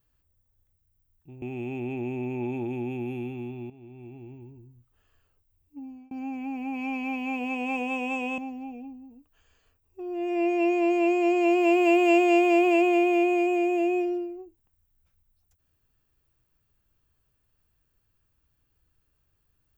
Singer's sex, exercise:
male, long tones